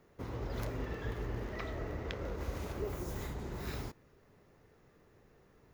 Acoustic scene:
residential area